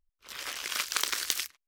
Crispy Spring Onion 2
Crispy spring onion sound, suitable for sound effects. Recorded with a Sennheiser MKH60 microphone.
gore, gross